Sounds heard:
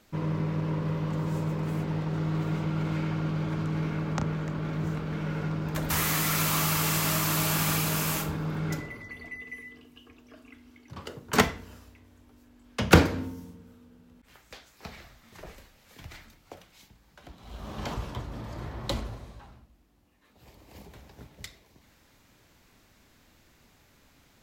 door open close, footsteps, microwave, running water, wardrobe drawer open close